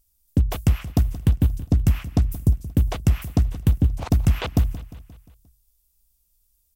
OMINOUS DRUM LOOP
drum loop with a dark like ambience
dark, drums, drumloop, percussion-loop, rhythm, loop, drum, beat